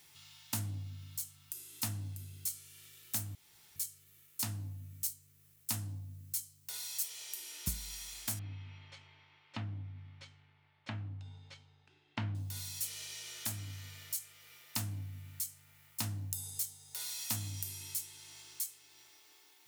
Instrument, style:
drum kit, rock